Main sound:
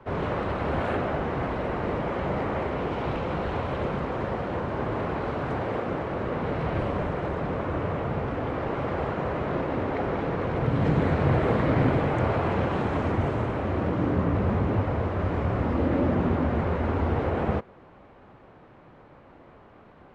wind